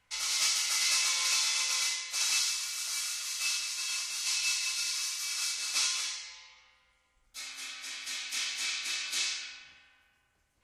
Someone was supposed to get up and did not. This is what happens in this house when that occurs.
noise, joke, banging